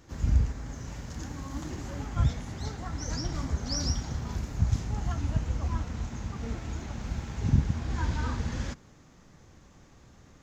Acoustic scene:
residential area